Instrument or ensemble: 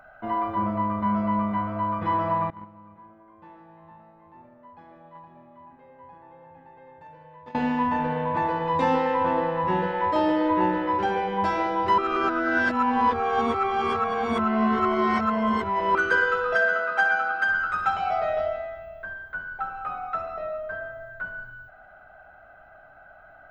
solo piano